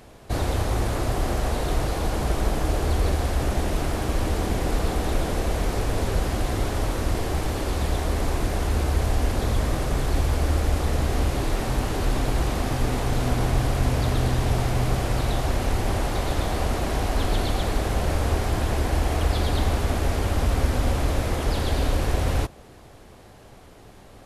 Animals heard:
American Goldfinch